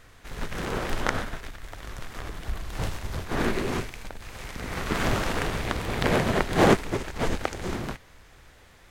Fabric Rustling
Making noises with textile. Recorded in XY-Stereo with Rode NT4 in Zoom H4.
cloth, clothing, fabric, nails, rustling, sand, scratching, texture